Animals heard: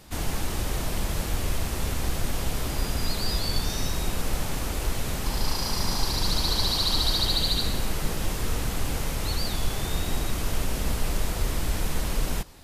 Black-throated Green Warbler, Eastern Wood pewee, Pine Warbler, Red Squirrel